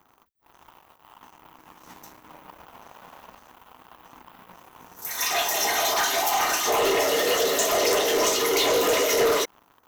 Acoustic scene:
restroom